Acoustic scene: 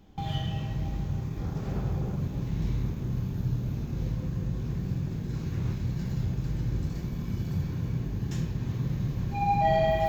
elevator